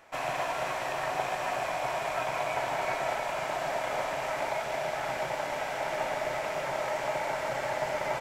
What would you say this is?
boil water
Temperature slowly rises. At around 70 degrees there is this funny wishling